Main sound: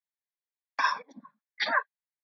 cough